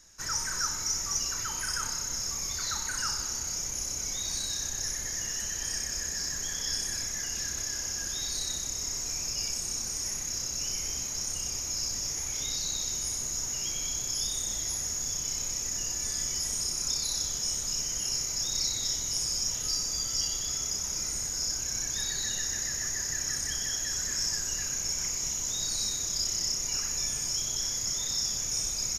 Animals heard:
Buff-throated Woodcreeper, Cinereous Tinamou, Hauxwell's Thrush, Long-winged Antwren, Piratic Flycatcher, Thrush-like Wren, Undulated Tinamou, unidentified bird